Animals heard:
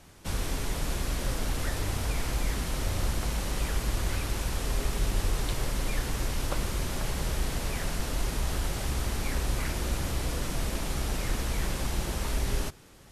Black-chested Jay